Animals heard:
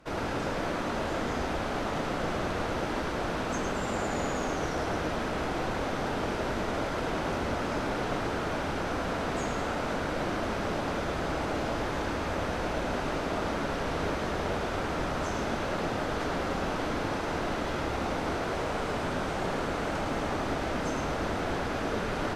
Rufous-capped Warbler, Rufous-tailed Hummingbird